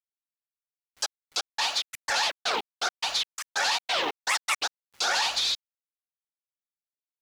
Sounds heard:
scratching (performance technique), musical instrument, music